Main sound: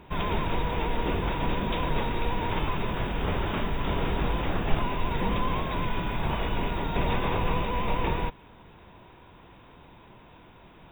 mosquito